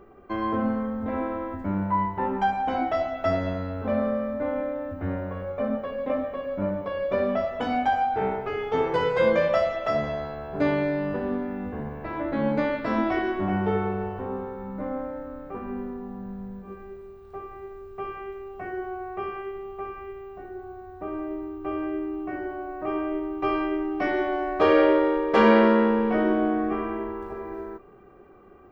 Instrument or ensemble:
solo piano